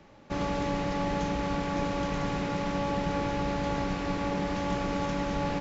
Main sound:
fan